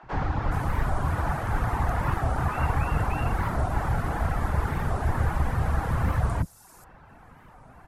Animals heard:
Tufted Titmouse